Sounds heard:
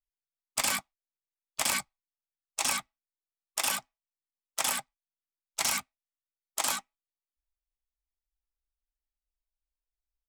camera, mechanisms